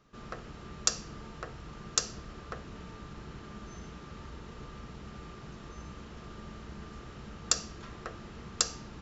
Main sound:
valve